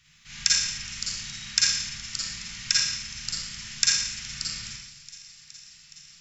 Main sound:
valve